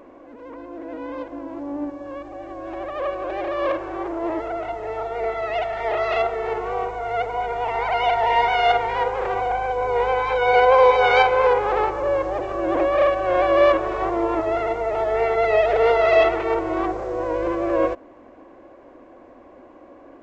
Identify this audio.
Warped Melody
Reversed melody heavily processed on cassette tape.
analog, cassette, electronic, melody, music, old, ominous, retro, strange, synth, tune, warp, warped, weird